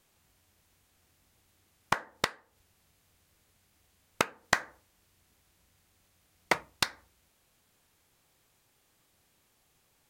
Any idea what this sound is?
handclaps sounds. Raw sound so you can tweak as much as you like. Recorded with Rode videomicNTG.
handclaps, hands, human-sounds